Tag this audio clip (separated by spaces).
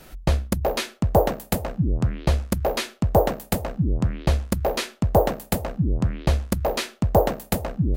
electronic loop percussion